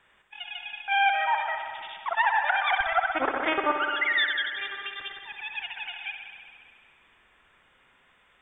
TV Audio 1
Cartoony TV sounds, similar to the ones in animal crossing
cartoon, freaky, sounddesign